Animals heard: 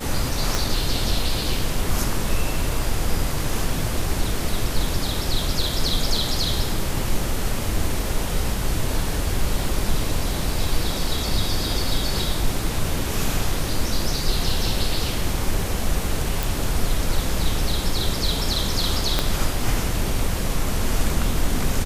Black-throated Green Warbler, Northern Waterthrush, Ovenbird